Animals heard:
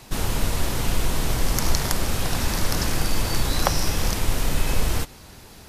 Black-throated Green Warbler, Red-breasted Nuthatch